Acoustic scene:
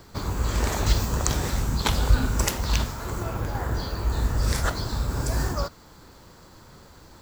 park